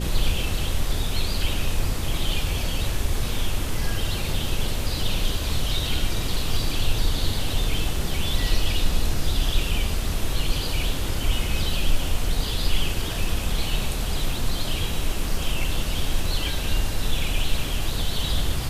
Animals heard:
Ovenbird, Red-eyed Vireo, Wood Thrush